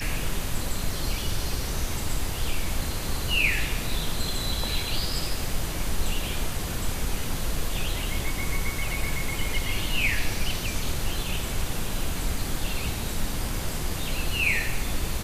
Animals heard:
Black-throated Blue Warbler, Pileated Woodpecker, Red-eyed Vireo, Veery, Winter Wren